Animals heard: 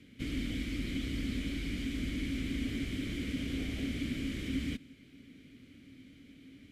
Common Yellowthroat